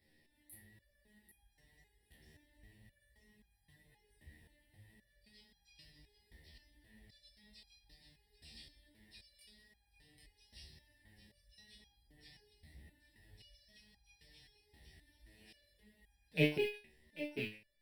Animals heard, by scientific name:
Oecanthus fultoni